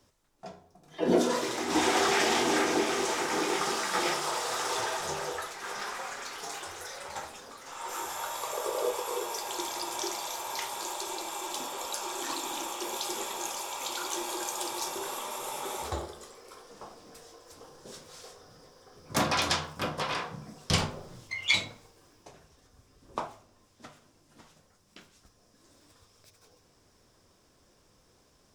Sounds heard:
door open close, footsteps, running water, toilet flushing